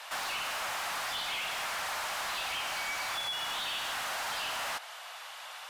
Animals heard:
Hermit Thrush, Red-eyed Vireo